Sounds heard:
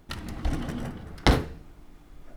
drawer open or close, domestic sounds and home sounds